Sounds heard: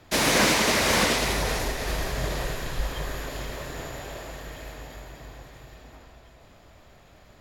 train, rail transport, vehicle